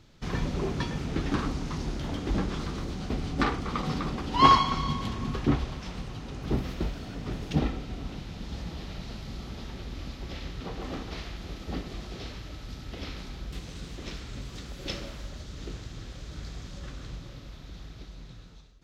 Steam Train 1
Steam train leaving Pickering Station, North Yorkshire, UK. Recording binaurally using a home-made set made from Primo EM-172 capsules into a Zoom H2.n recorder.
More information here: